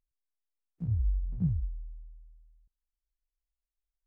HK rektsaw tripletap B
I made this in max/mxp.
kick-drum, bass, hit, saw, kick, distorted, drum, B, one-shot, multisample, oneshot